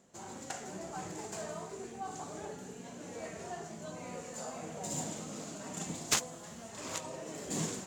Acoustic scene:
cafe